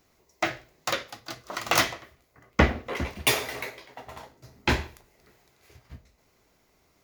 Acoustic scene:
kitchen